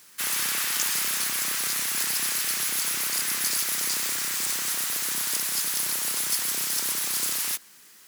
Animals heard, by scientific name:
Leptophyes punctatissima